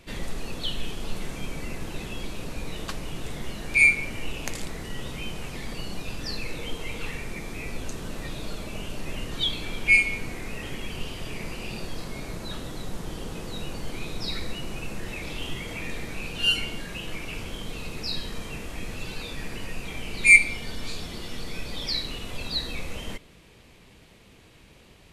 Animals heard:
Hawaii Amakihi, Iiwi, Red-billed Leiothrix